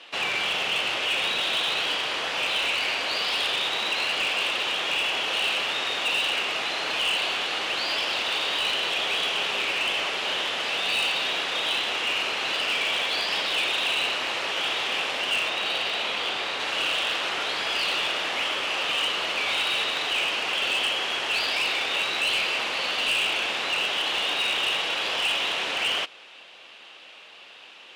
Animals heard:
Eastern Wood-Pewee, Red-eyed Vireo, unidentified bird